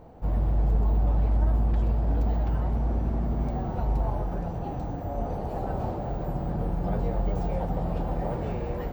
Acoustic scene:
bus